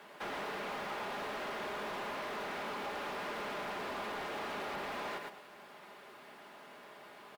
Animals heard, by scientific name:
Antaxius hispanicus